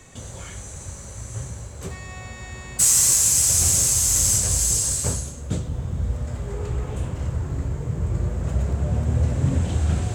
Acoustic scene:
bus